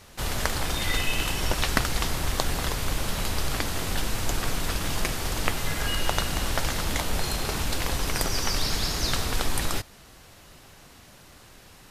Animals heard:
Chestnut-sided Warbler, Wood Thrush